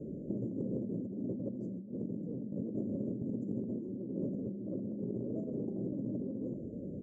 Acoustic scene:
residential area